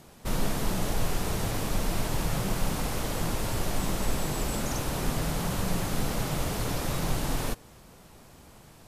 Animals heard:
Golden-crowned Kinglet